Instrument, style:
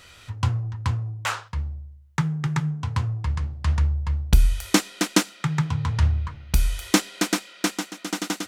drum kit, rock